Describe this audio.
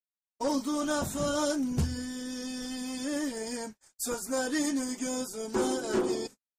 it recorded from: Halilurrahman Mönchengladbach Germany Dergah
Song is Turkish
Songer Sufi is: Faysal